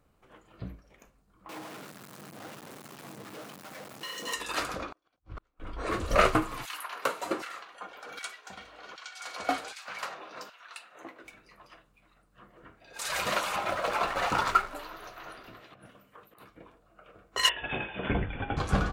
Ice Cubes And Water In Metal Sink
I needed a sound effect for an audio project, specifically the sound of someone moving around in a bathtub full of water and ice.
Being too lazy to go out and get a carpload of ice cubes, I raided the ice-maker in the refrigerator and built up a stockpile, then dumped them all into the metal kitchen sink, added some water and a few empty ice cube trays for flavor, and stirred them about using a glass mixing bowl and a wooden spoon.
stirring, moving, water, sink, ice, metal